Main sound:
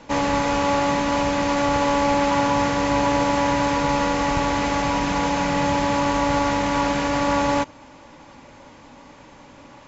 fan